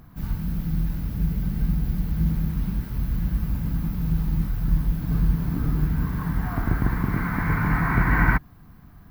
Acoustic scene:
residential area